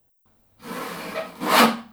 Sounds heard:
sawing, tools